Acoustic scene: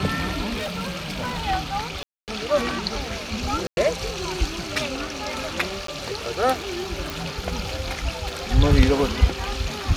park